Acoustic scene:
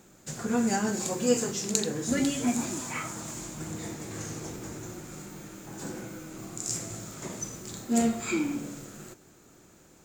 elevator